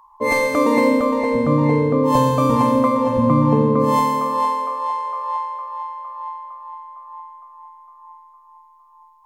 Synth arpegio delay
I´ve made this sequence with a virtual synth with my own parameters.
sequence, synth, phase, arpegio, progression, melody